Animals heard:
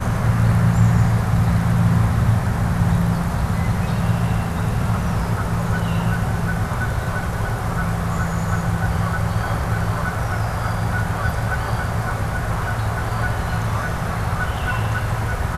Baltimore Oriole, Canada Goose, Red-winged Blackbird